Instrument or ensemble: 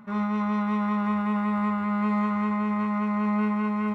cello